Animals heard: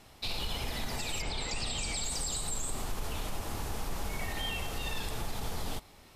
Black-and-white Warbler, Blue Jay, Ovenbird, Rose-breasted Grosbeak, Wood Thrush